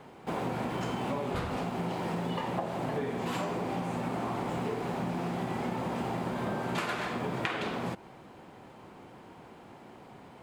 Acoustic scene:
cafe